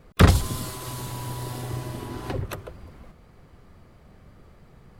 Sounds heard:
car, motor vehicle (road), vehicle